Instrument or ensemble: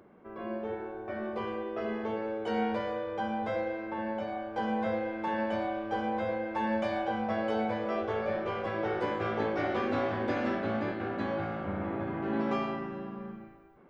solo piano